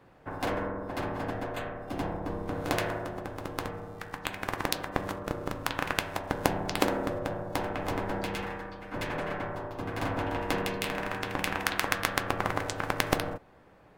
Raining Drops in Sheet Metal
Synthesized sounds of rain drops in some kind of sheet metal. Created in Super Collider programming language.
Drops, Metal, Raining